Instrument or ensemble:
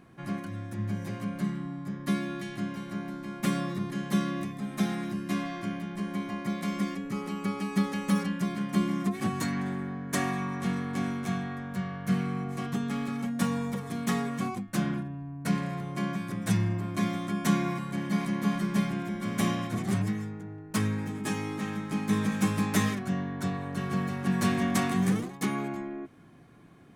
acoustic guitar